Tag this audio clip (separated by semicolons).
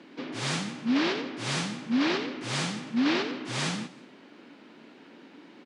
steampunk; steam; machine; mechanical; engine